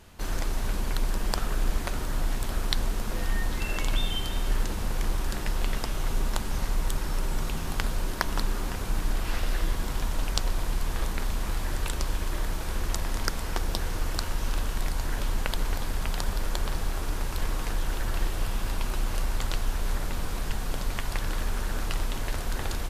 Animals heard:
Hermit Thrush